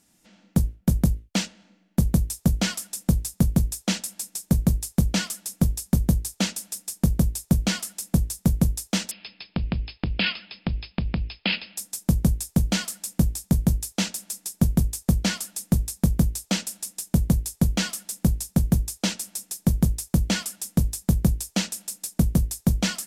Old Hip hop drum beat
130-bpm, 95bpm, bass, beat, boombap, bottle, break, breakbeat, cleaner, container, dance, dnb, drum, drum-loop, drums, food, funky, groovy, hiphop, loop, percussion-loop, plastic, quantized, rubbish, sandyrb, stand, sticks, vacuum, water